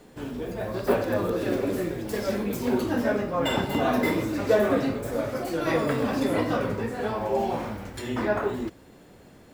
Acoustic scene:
restaurant